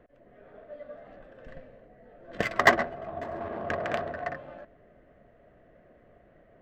This sound is when someone plays “Futbolin” and the balls fall down in the tray.
campusupf, cafeteria, UPFCS12